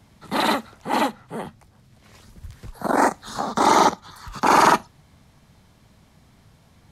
Small Dog Growling
This is the sound of a 10 year-old small, male Poodle/Chihuahua mix playfully growling.
animal, playing, pet